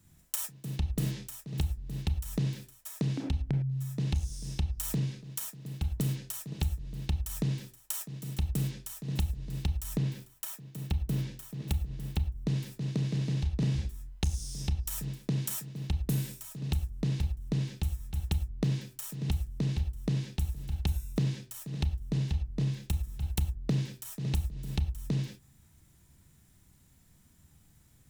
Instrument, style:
drum kit, funk